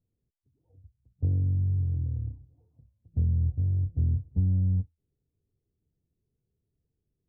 13 bass dL
Modern Roots Reggae 13 078 Gbmin Samples